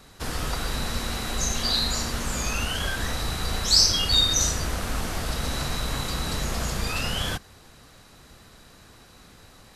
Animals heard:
Clay-colored Thrush, Orange-billed Nightingale-Thrush